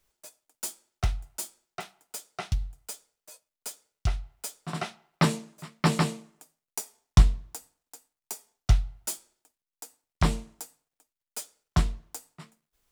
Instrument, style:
drum kit, reggae